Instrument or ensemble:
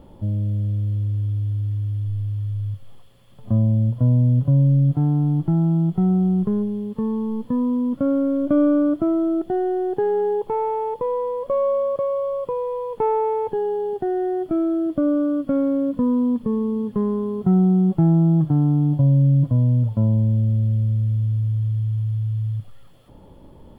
electric guitar